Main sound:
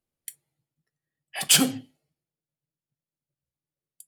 sneeze